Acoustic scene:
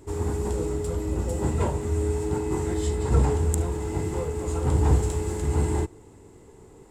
subway